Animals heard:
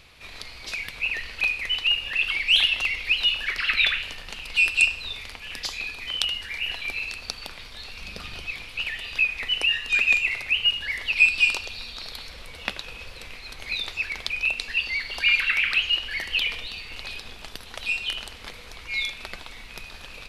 Hawaii Amakihi, Iiwi, Omao, Red-billed Leiothrix